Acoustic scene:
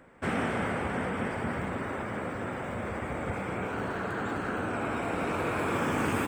street